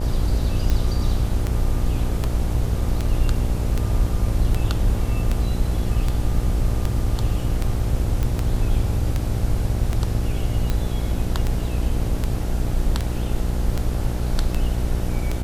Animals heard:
Hermit Thrush, Ovenbird, Red-eyed Vireo